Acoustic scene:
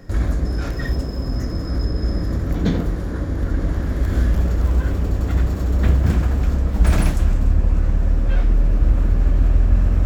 bus